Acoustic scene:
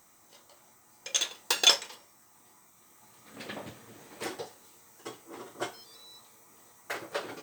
kitchen